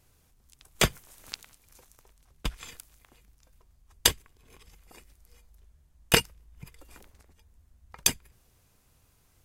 Digging with pick axe
Digging earth with a pick
digging, earth, pick-axe